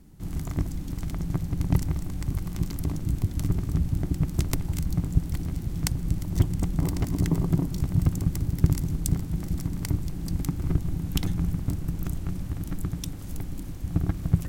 Close recording of a wood burning stove, medium activity.
burn, burner, burning, chimney, combustion, cracking, crackle, crackling, field-recording, fire, fireplace, flame, flames, heat, hiss, hot, logs, sizzle, smoke, snap, spark, sparks, spit, stove, wood